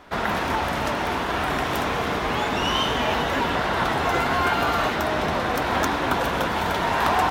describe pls
Chants, cheers, and boos at a baseball game
Fans chanting, cheering, and booing at a Houston Astros playoff game
Baseball, boos, cheering, Houston-Astros